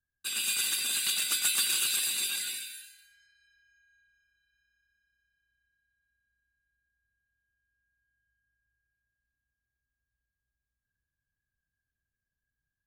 Bwana Kumala Ceng-Ceng 01
University of North Texas Gamelan Bwana Kumala Ceng-Ceng recording 1. Recorded in 2006.